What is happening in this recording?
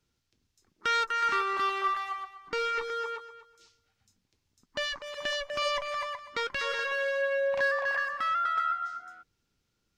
paul t high echo tube loop 1
echo guitar sounds